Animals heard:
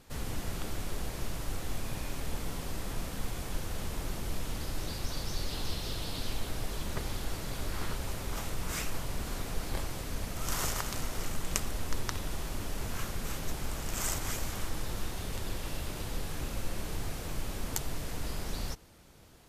Northern Waterthrush